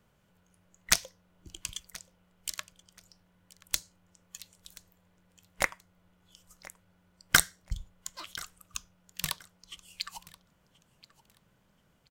Playing with a milky slime
Playing with a milky/watery slime. Recorded with a Blue Yeti.